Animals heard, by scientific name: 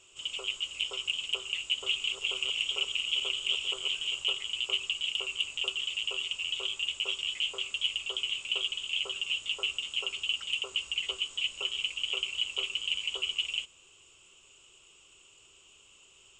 Boana faber, Sphaenorhynchus surdus